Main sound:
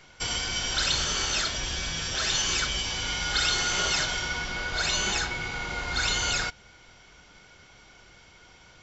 slide rail